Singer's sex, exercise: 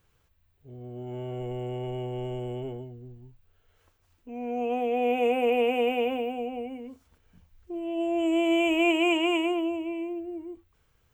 male, long tones